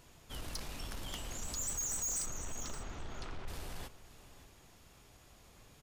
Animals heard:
Black-and-white Warbler, Rose-breasted Grosbeak